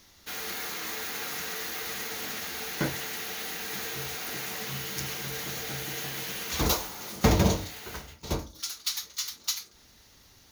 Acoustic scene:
kitchen